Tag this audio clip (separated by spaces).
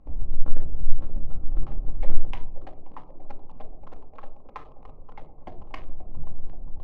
carriage clop field-recording gallop hooves horse horses